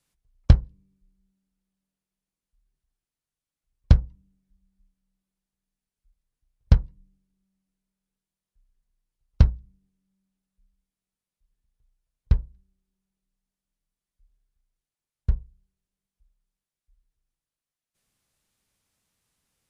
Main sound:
drums